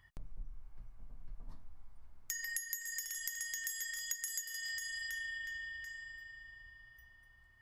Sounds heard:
bell